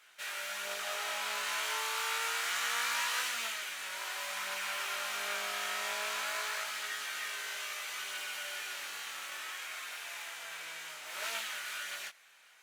ferrari355underhood4
Ferrari 355 Spider recorded from inside engine compartment with Core Sound Binaural mics > Sony D8 DAT. One mic by intake, one by valve cover. c 1997, somewhere in Chittenden County, Vermont.
ferrari, 355, spider, underhood